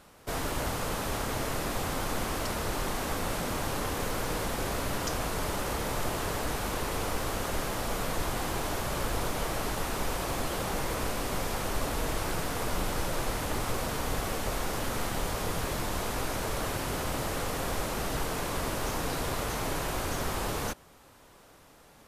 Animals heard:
MacGillivray's Warbler